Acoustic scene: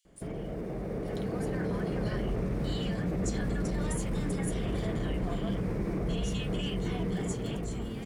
subway